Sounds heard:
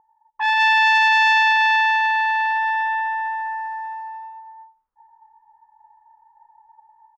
trumpet, brass instrument, musical instrument, music